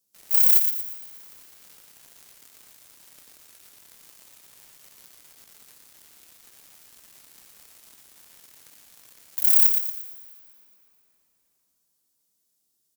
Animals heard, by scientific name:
Rhacocleis buchichii